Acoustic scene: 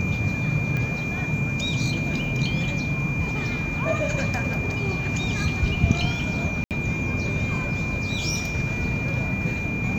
park